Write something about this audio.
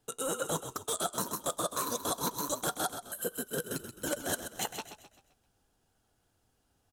A guy getting choked.
choke, choking, cough, male